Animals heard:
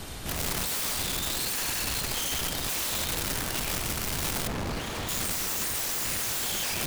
Blackburnian Warbler, Blue-headed Vireo, Eastern Wood pewee, Hermit Thrush, Wood Thrush